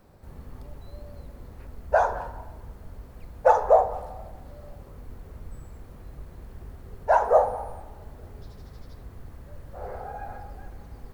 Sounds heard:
bark, dog, domestic animals and pets, animal